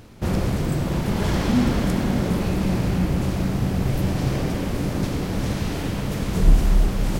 08 Worms Cathedral main transcept
These recordings were made during a location-scouting trip I took some time ago to southern Germany, where we had a look at some cathedrals to shoot a documentary.
I took the time to record a few atmos with my handy H2...
This is an atmo of the Worms Cathedral's main transcept.